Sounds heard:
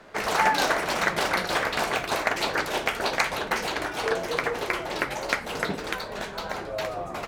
applause, human group actions